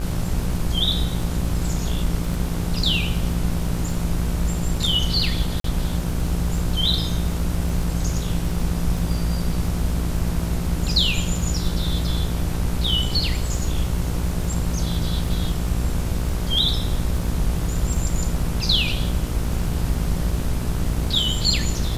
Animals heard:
Black-capped Chickadee, Black-throated Green Warbler, Blue-headed Vireo